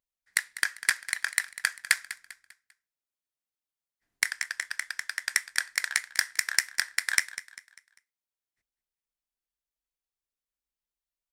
castanets dry
Samples of castanets, rolls, short grooves, etc.
wood, castanets, percussion, flamenco, roll